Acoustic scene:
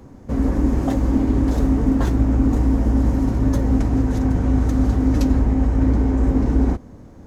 bus